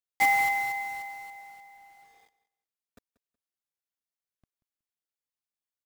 me hitting the edge of an aluminum plate with a pocket knife.